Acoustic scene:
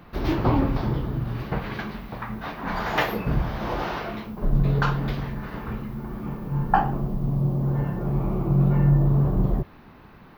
elevator